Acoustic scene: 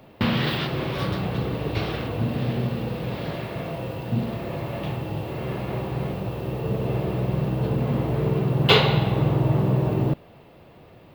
elevator